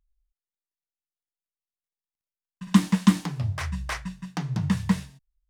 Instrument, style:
drum kit, neworleans